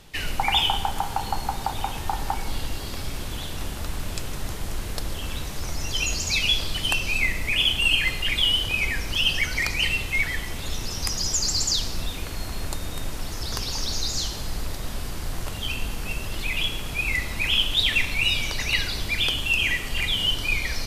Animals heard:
Black-capped Chickadee, Chestnut-sided Warbler, Common Yellowthroat, Hermit Thrush, Red-eyed Vireo, Rose-breasted Grosbeak, Yellow-bellied Sapsucker